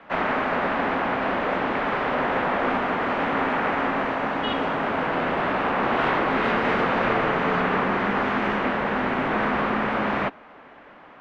traffic skyline light haze +birds and manhole cover port Marseille, France MS
France, haze, light, Marseille, skyline, traffic